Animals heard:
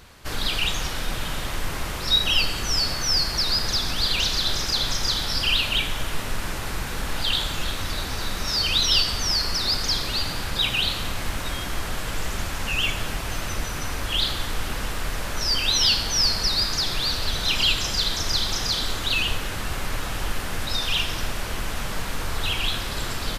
Black-capped Chickadee, Louisiana Waterthrush, Ovenbird, Red-eyed Vireo